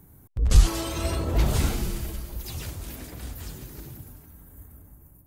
Doctor Strange Magic Circle Shield Sound Effect made from FL software copying the ones from the marvel movies